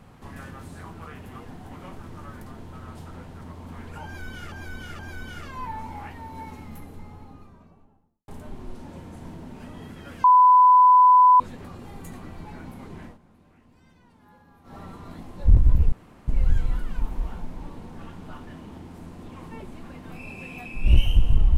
Subway Kyoto interior
Recording I made inside the subway of Kyoto, Japan. Recorded with A Zoom H5
kyoto, ambiance, train, field-recording, subway, japan, people